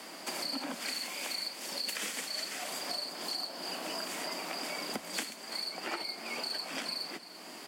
20190510.grazing.horse.71
The noises an old horse made while he grazed. Crickets and birds in background. Audiotechnica BP4025 into Sound Devices Mixpre-3. Recorded near Aceña de la Borrega (Caceres Province, Extremadura, Spain)